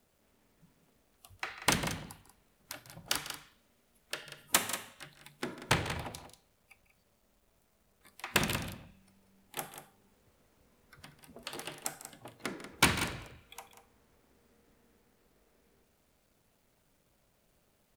Open & Close Lock
close, Open, closing, opening, lock, door